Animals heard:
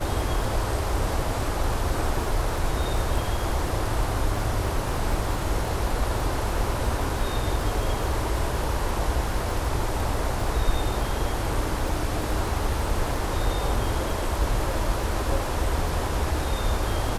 Black-capped Chickadee